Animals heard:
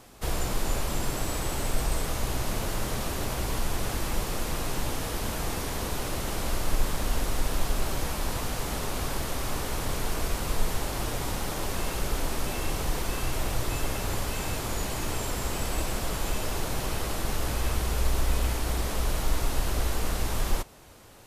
Golden-crowned Kinglet, Red-breasted Nuthatch